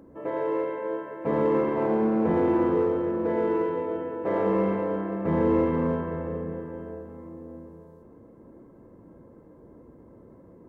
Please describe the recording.
lonely piano4 60bpm
jingle, ambience, trailer, soundscape, chord, movie, suspense, interlude, horror, piano, spooky, mood, background-sound, pad, scary, radio, instrument, instrumental, background, music, loop, atmosphere, drama, dark, ambient, film, cinematic, dramatic